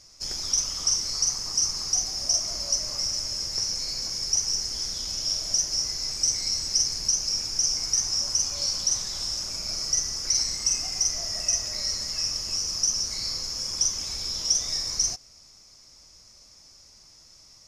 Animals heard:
Black-capped Becard, Black-faced Antthrush, Black-tailed Trogon, Dusky-capped Greenlet, Hauxwell's Thrush, Plumbeous Pigeon, Thrush-like Wren, unidentified bird